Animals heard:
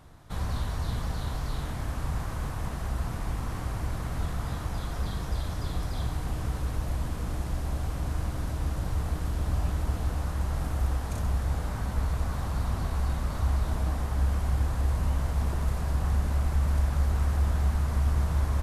Ovenbird